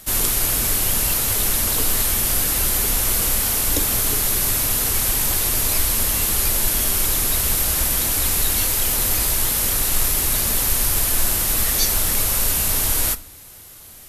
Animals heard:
Hawaii Amakihi